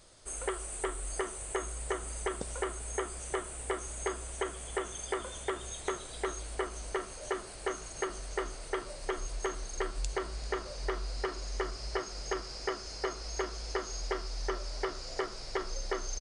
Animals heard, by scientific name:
Boana faber